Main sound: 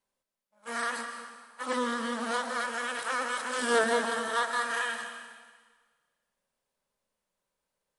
insect buzz